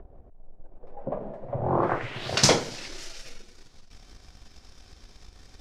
Stuhl - Polster, hinsetzen
Sitting down on an upholstered chair
chair, field-recording, sit, sitting, upholstery